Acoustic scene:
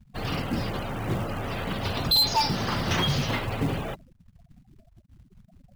bus